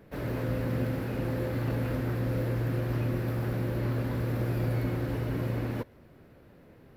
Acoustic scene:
subway station